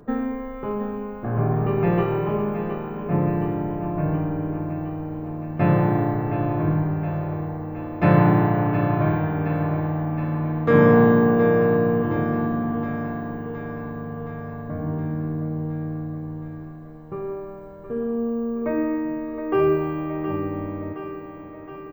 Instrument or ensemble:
solo piano